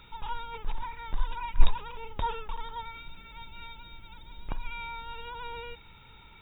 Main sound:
mosquito